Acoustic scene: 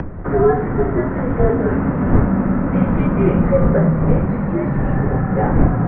subway